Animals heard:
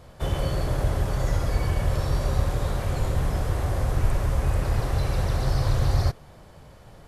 Swamp Sparrow, Wood Thrush